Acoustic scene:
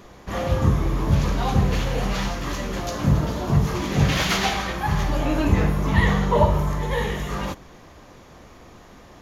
cafe